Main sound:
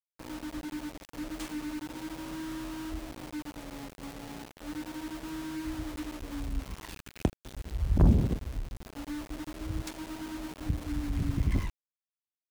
wind